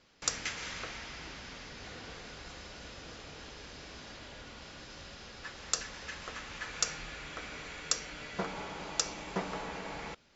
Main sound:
valve